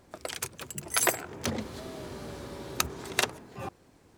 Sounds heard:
car, motor vehicle (road), vehicle